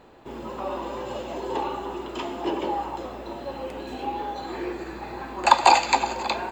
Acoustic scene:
cafe